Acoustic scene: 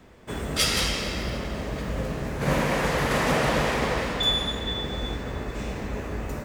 subway station